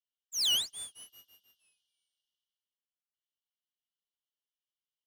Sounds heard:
animal